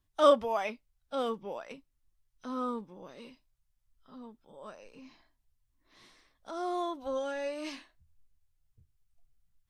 oh boy
attack, hurt, beat, whip, fight, battle